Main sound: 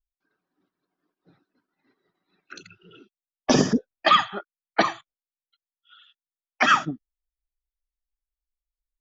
cough